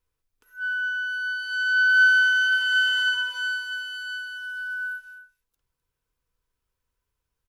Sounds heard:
wind instrument and woodwind instrument, musical instrument, music